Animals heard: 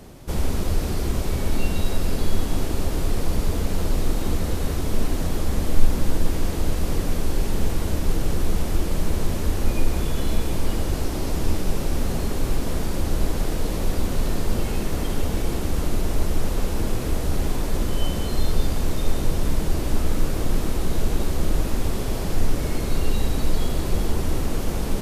Black-throated Green Warbler, Hermit Thrush